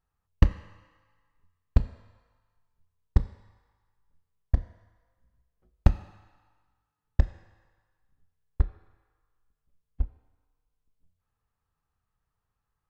16 Bar Guitar Kick with Reverb at 88bpm
(use PO-12 018)